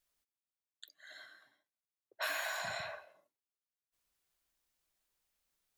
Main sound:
sigh